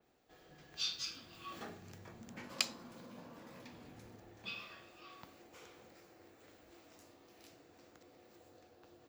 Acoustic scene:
elevator